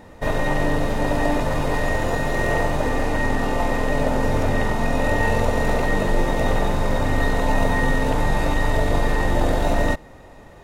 One of these sounds that I found on my hard drive, I forget how it came about. Probably some Rhodes and lots of delay or something.